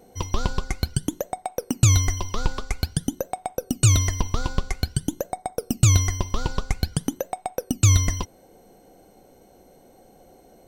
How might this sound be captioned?
Made on a Waldorf Q rack